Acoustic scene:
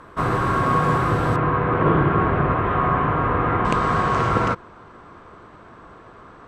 elevator